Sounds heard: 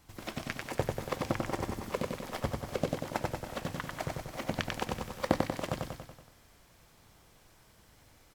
run